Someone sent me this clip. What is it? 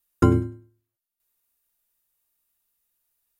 Bonk Click w/deny feel
snythetic Deny click - with bonk feel
interface, press, switch, synthetic